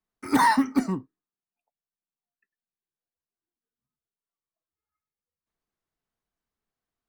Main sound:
cough